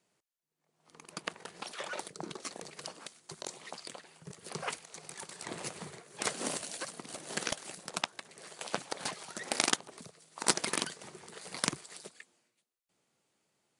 crunching scraping 2
Combination of crunching and scraping sounds. In my opinion, the better of the two crunching-scraping recordings.
anxious, bogey, creepy, crunch, crunching, crunching-scraping, crunchy, drama, fear, ghost, haunted, horror, monster, nightmare, scary, scrape, scraping, sinister, spooky, suspense, terror, thrill, thriller